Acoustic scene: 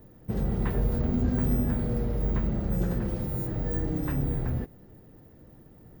bus